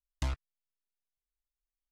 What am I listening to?
Synth Bass 028
A collection of Samples, sampled from the Nord Lead.
nord, lead, bass, synth